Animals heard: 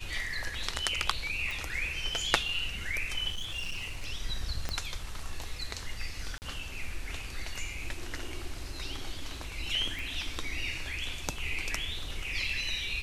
Chinese Hwamei, Hawaii Amakihi, Iiwi